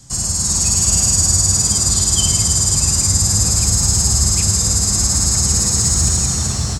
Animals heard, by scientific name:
Neotibicen linnei